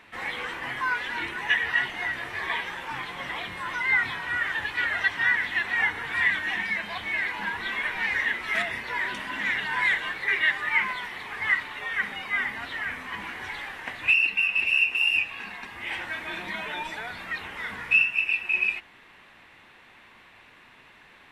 przed cyrkiem
25.04.2010: about 15.00. the Dolna Wilda street, the Jan Pawel II Park (in the center of the city of Poznan/Poland).
recording made in the front of the travelling circus called Arena after the end of the spectacle. people are leaving the circus tent: they speaking, making noises. Some clown are whistling and shouting out that some souvenirs are to collect.
poznan, people, circus, field-recording, center, crowd, park, whistle, poland, voices